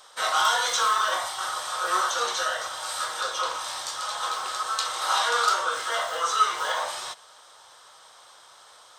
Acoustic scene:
crowded indoor